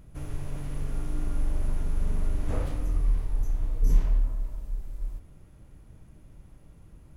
Big elevator going down
Door opens. Walking in. Pushing button, The elevator door closes, machine sounds are heard and goes down one level. Door opens again.